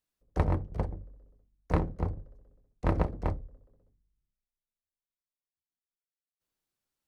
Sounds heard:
knock, door, domestic sounds and home sounds